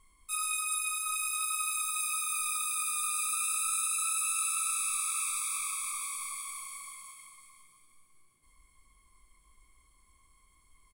creepy-toy ps01
A snippet from one of my squeak toy sounds, paulstretched in Audacity. Sounds like some of those creepy ambience effects heard in horror movies.
horror, tension